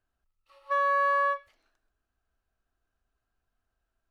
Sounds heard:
wind instrument and woodwind instrument, musical instrument, music